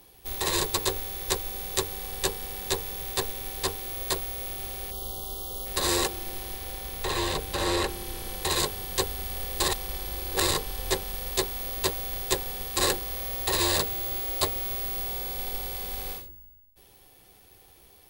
Apple IIe Computer Boot and Load a ProDOS 5.25" Disk
This is an Apple IIe computer booting and loading a ProDOS System 5.25" disk on a DuoDrive disk system. Recorded with a Zoom H4N.